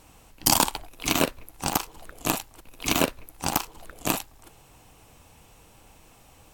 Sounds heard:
chewing and mastication